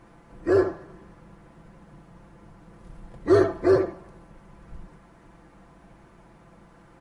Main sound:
dog bark